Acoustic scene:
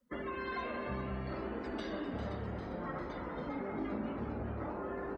cafe